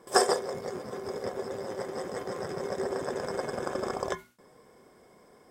Can roll
rolled a can.
can, coke, pop, roll, soda